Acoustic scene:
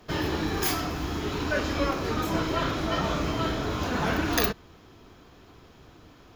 crowded indoor